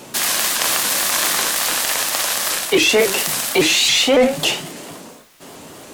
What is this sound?
Sizzle Milk burning in a pan
boil, cook, fry, frying, gas, hot, milk, oil, pot, sizzle, steam